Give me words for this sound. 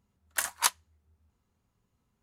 gun cock effect
cock, gun